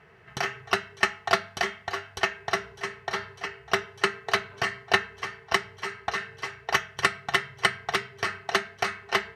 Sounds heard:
clock, mechanisms